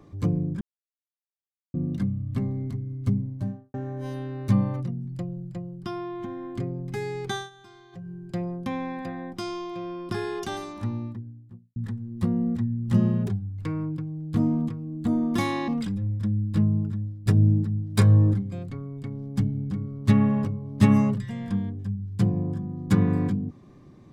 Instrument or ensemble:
acoustic guitar